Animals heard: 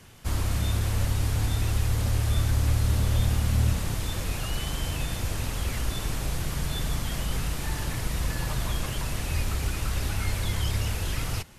Blue-naped Mousebird, Pygmy Batis